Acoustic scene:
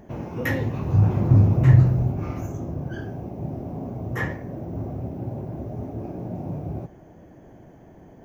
elevator